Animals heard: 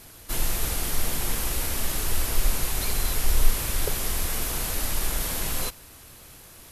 Warbling White-eye